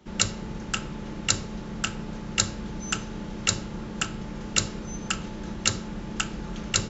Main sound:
valve